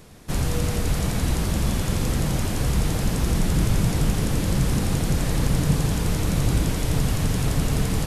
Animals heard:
Mourning Dove